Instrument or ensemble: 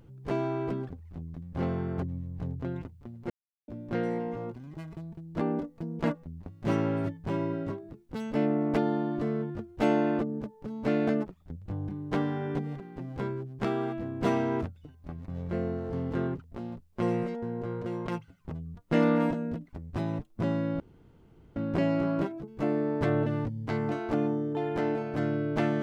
acoustic guitar